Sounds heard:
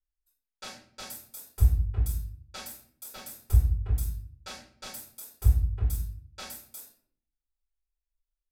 snare drum, drum kit, drum, percussion, musical instrument, music